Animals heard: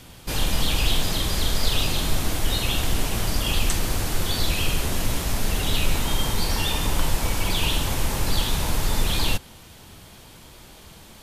Hermit Thrush, Ovenbird, Red-eyed Vireo, Yellow-bellied Sapsucker